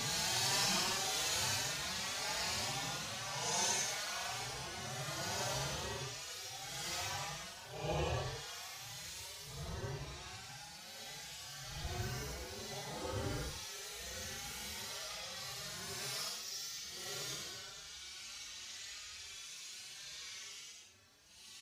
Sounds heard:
door open close, footsteps, keychain